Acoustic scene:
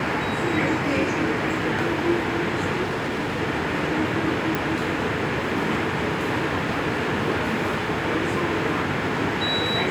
subway station